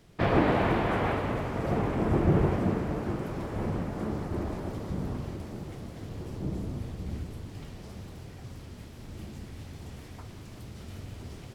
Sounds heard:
thunder, thunderstorm